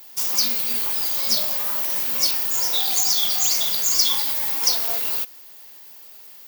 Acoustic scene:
park